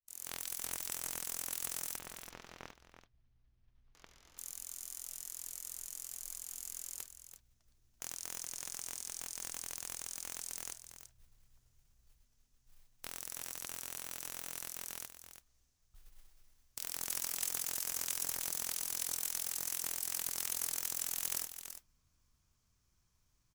Electric Sparker
Recorded this awesome tool my furnace repair man was using called a "Pilot Sparker." I recorded it in my professional ISO booth with a Lewitt LCT 640 microphone in Omni then in cardiod at various distances from the microphone.
Perfect for a tazer, shock sounds, ripped part electrical lines, shocks, weapons. Enjoy!
electrical, futuristic, electricity-lines, tazer, weapons, electrocution, taser, electricity, pilot-sparker, pulsing, electric-sizzle, power-lines, shock, buzzing, shocks, electric-shocks, sparker